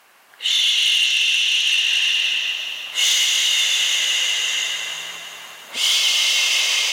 woman sexy shhh
Woman whispering shhhh 4 separate times. Long slow shhhh.
Woman, coffee, hot, naughty, sexy, shhh, shush, steam, whispering